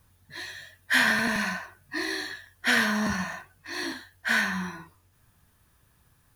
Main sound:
sigh